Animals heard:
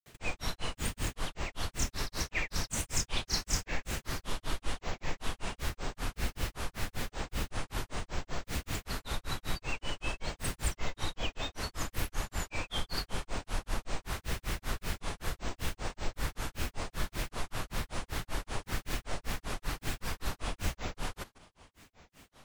Ovenbird, Winter Wren